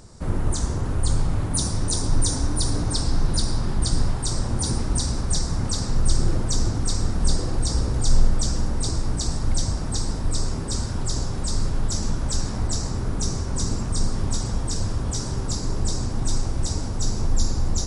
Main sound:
bird chirp